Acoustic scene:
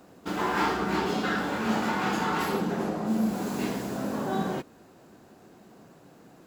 restaurant